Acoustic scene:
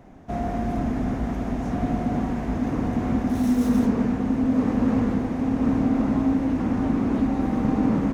subway